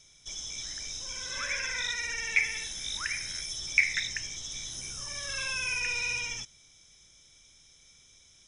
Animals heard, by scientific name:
Leptodactylus fuscus, Leptodactylus podicipinus, Physalaemus albonotatus, Pithecopus azureus